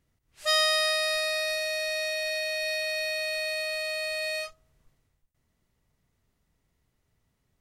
Guitar Pitch Pipe, E-flat4
Raw audio of a single note from a guitar pitch pipe. Some of the notes have been re-pitched in order to complete a full 2 octaves of samples.
An example of how you might credit is by putting this in the description/credits:
The sound was recorded using a "H1 Zoom V2 recorder" on 17th September 2016.